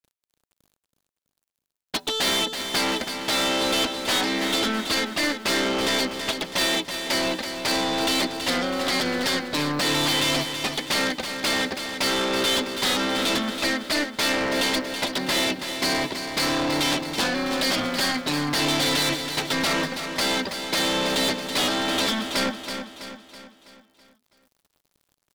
Funk Tele Am@110 bpm
Funky rhythm part played on Telecaster at 110 bpm. Am7-D9 x 4 and turnaround as F9-E9-Am7-E7.
guitar, loop, telecaster, funk